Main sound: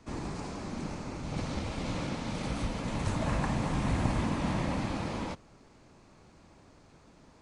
waves